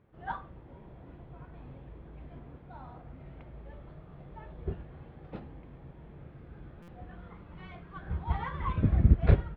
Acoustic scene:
residential area